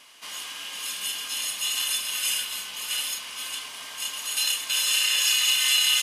circular saw
cutting, metal, circular, saw